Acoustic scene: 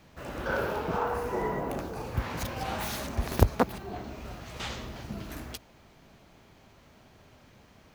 crowded indoor